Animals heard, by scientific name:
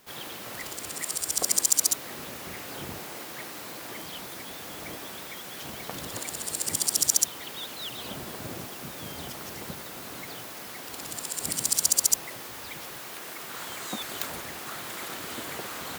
Chorthippus apicalis